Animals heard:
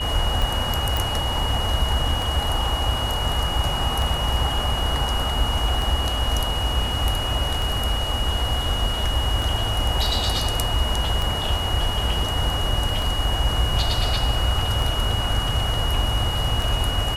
Red-winged Blackbird